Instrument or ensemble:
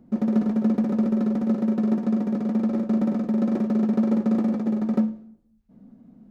snare drum